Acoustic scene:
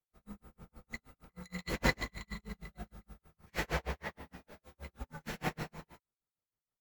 cafe